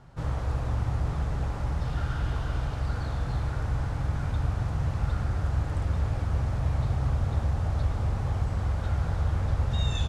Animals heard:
American Crow, Blue Jay, Red-winged Blackbird